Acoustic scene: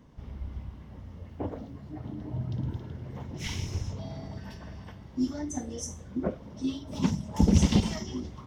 bus